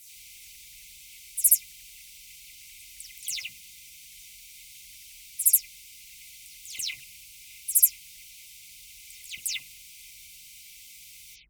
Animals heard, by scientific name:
Pholidoptera fallax